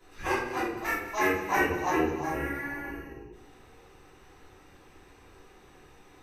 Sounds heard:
laughter, human voice